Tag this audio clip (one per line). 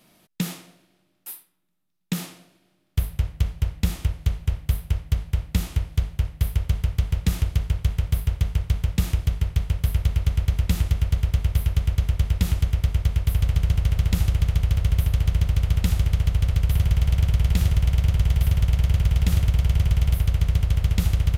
drumkit-from-hell
double-bass
samples
george-kollias
drums
drum-samples
death-metal
extreme-death-metal
drum
blastbeat
intense-metal-drumming
ezdrummer